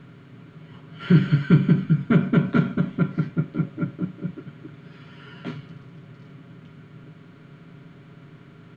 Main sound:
laughter